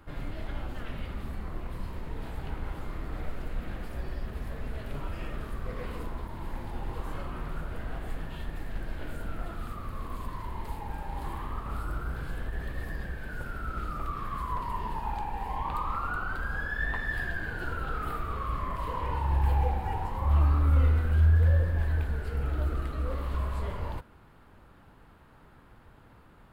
LA Hollywood 3 03.12.2006 snip2
Recorded in Los Angeles on Hollywood Boulevard Dez. 2006